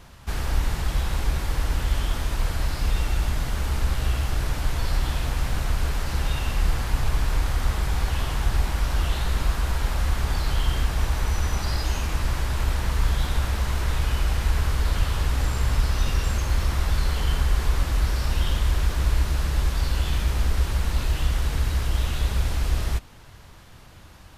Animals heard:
Black-throated Green Warbler, Brown Creeper, Red-eyed Vireo